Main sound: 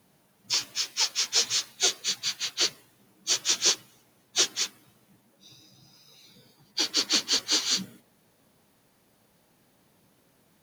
sniff